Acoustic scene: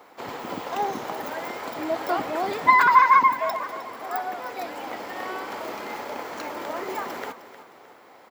street